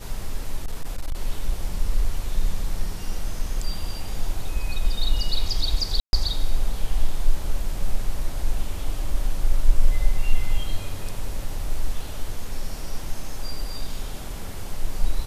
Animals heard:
Black-throated Green Warbler, Hermit Thrush, Ovenbird, Red-eyed Vireo